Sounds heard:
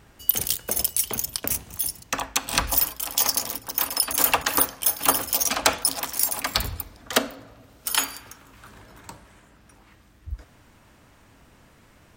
door open close, footsteps, keychain